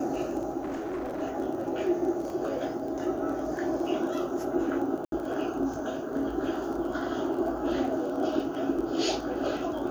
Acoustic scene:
park